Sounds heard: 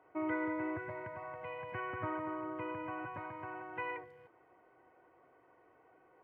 electric guitar, guitar, plucked string instrument, musical instrument, music